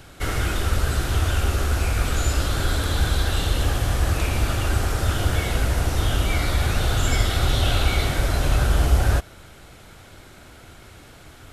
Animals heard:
American Crow, Black-capped Chickadee, Northern Cardinal